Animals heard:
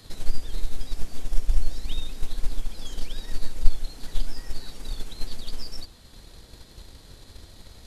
Eurasian Skylark, Hawaii Amakihi